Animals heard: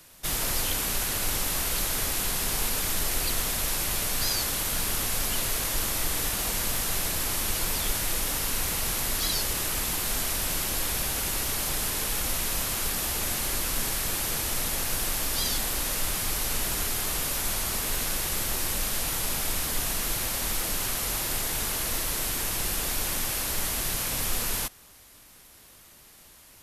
Eurasian Skylark, Hawaii Amakihi, House Finch